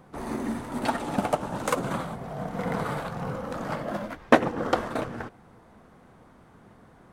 skateboarders attempting tricks - take 04